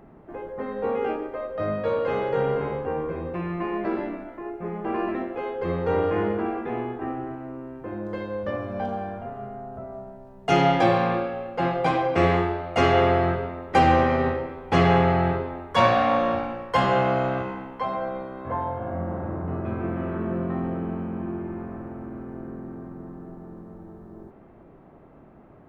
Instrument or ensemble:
solo piano